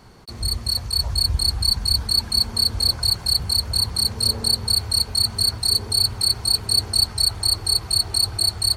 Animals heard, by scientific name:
Gryllus campestris